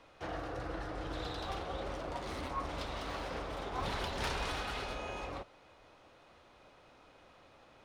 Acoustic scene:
bus